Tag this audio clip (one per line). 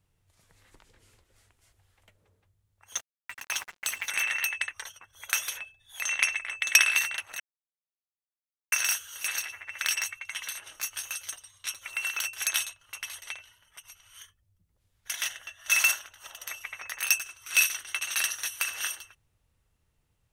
porcelain
plates
crockery
rattle
rattling
cups